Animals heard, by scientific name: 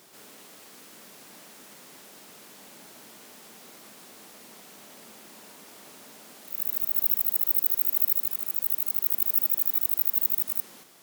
Bicolorana bicolor